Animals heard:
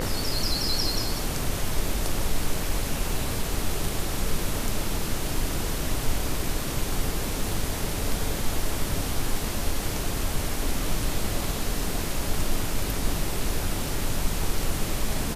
Yellow-rumped Warbler